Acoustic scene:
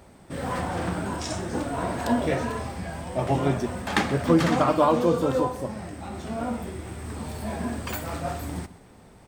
restaurant